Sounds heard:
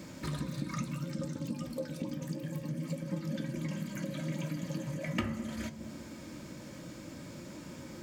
toilet flush, liquid, domestic sounds and home sounds